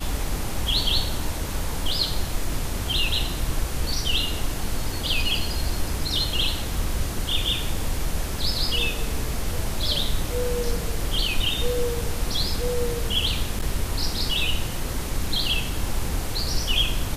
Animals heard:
Mourning Dove, Red-eyed Vireo, Yellow-rumped Warbler